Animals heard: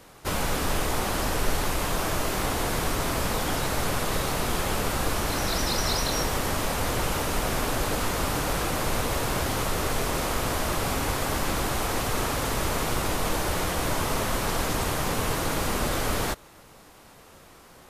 MacGillivray's Warbler